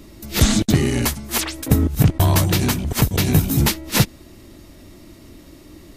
92bpm QLD-SKQQL Scratchin Like The Koala - 021
record-scratch, turntablism